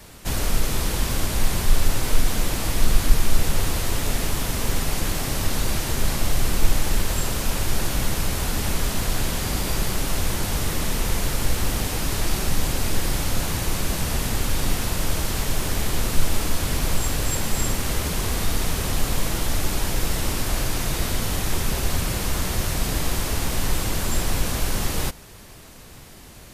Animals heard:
Black-throated Green Warbler, Golden-crowned Kinglet